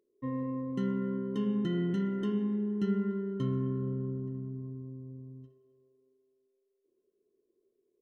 jazz guitar
Created a simple little melody of sampled guitar notes with my music production software.
clean-guitar, sampled-guitar-melody, jazz-guitar